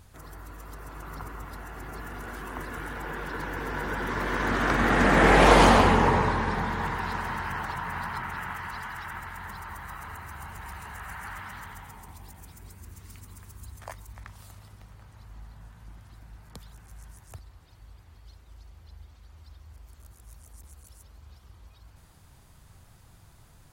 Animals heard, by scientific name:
Omocestus viridulus